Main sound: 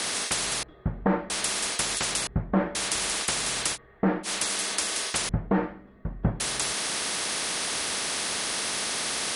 drums